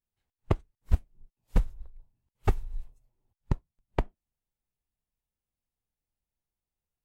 Oven Mitt Impact
Recording of a pair of oven mitts being hit together. Might be useful in a game as an inventory sound.
Used Audacity's noise removal filter to to remove background noise.
For this file, I isolated the samples I liked and left a small gap of silence between them for separation later.